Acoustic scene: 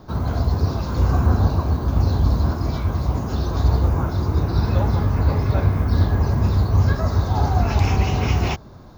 park